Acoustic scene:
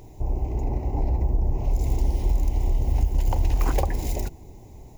car